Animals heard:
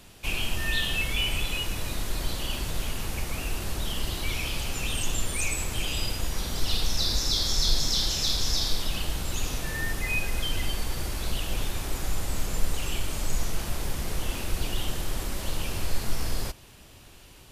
Black-throated Blue Warbler, Blackburnian Warbler, Hermit Thrush, Ovenbird, Red-eyed Vireo, Scarlet Tanager